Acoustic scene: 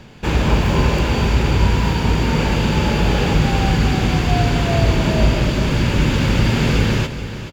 subway